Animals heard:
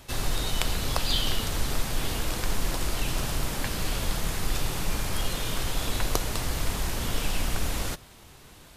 Blue-headed Vireo, Ovenbird, Red-eyed Vireo